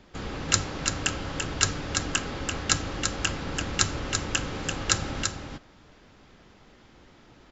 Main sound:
valve